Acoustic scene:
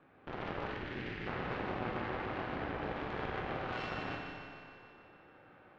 restaurant